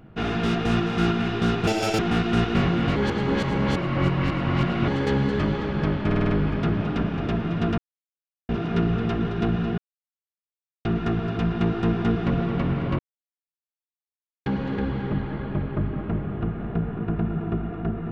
did this on keyboard on ableton live hope u like it :)